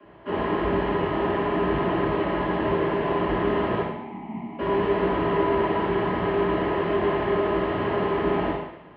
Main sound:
fan